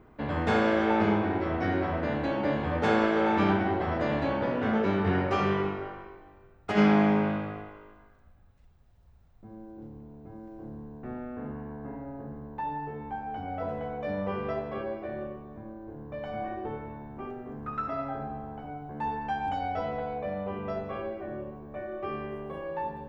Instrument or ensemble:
solo piano